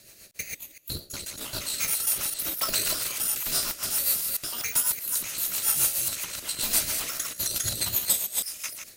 mini-glitch4
alien, annoying, computer, damage, data, digital, error, experimental, file, futuristic, glitch, laboratory, noise, noise-channel, noise-modulation, processed, random, sci-fi, sound-design